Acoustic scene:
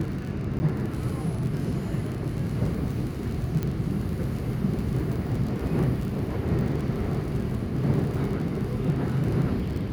subway